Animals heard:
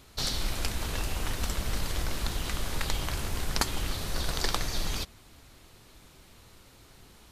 Ovenbird, Red-eyed Vireo